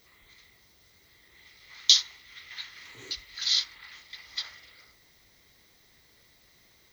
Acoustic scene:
elevator